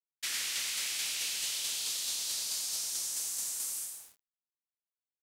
This is a loud noise riser I created using Harmor
noise, sweep, buildup, white, loud, uplifter, riser